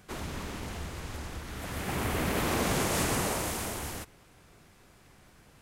A fine stereo recording -in my opinion, of the North Sea in Denmark on a warm summerday last year. Nothing else just waves. Recorded with my SP-BMC-12 Sound Professionals Binaural Microphones and a minidisc. Very nice with headphones -good for relaxing and calming the mind :-)
test, water